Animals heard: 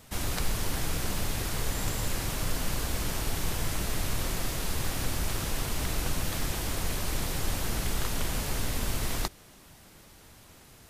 Cedar Waxwing